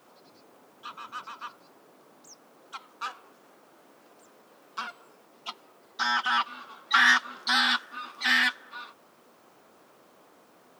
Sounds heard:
bird vocalization and bird call and bird song, fowl, bird, wild animals, animal, livestock and farm animals and working animals